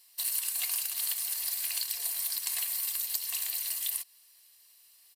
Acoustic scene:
kitchen